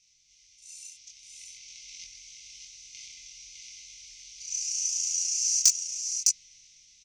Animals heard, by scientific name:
Acrometopa macropoda